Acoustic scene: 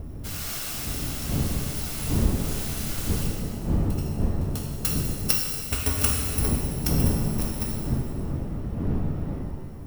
kitchen